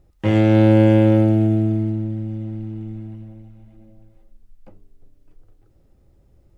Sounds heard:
bowed string instrument, musical instrument, music